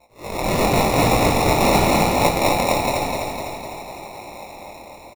hockey outdoor player checked into boards +stick fall